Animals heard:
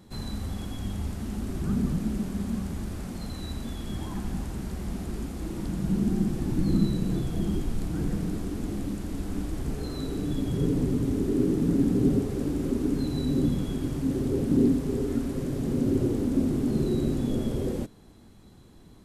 Black-capped Chickadee